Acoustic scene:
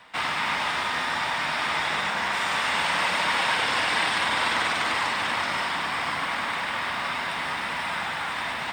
street